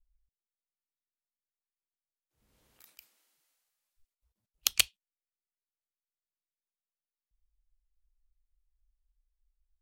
1. ballpoint clicking
ballpoint pen clicking
CZ, Czech, Panska